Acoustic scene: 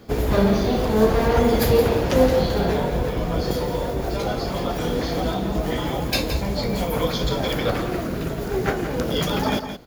crowded indoor